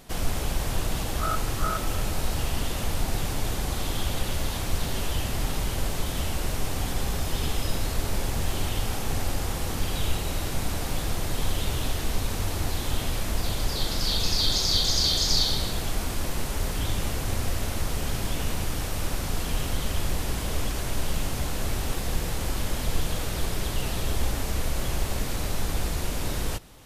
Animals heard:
Black-throated Green Warbler, Common Raven, Ovenbird, Red-eyed Vireo